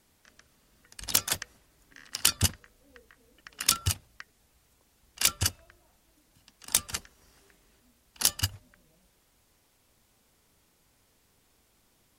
Seatbelt, Out, A
Raw audio of a seatbelt in a car being released numerous times.
An example of how you might credit is by putting this in the description/credits: